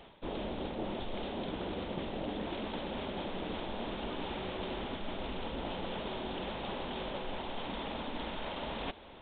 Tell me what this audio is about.
AMBIENT - Rain - Soft Thunder (LOOP)
long loop of muffled Rainfall next to a house, deep rumbling and crackling thunder rolls across the sky.
Rain can be heard splattering on ashphalt and on tree leaves, as well as dripping from a drainpipe.
Somewhat muffled.
crackle, deep, drainpipe, field-recording, muffled, nature, outdoors, rain, rainfall, rumble, shower, sprinkle, weather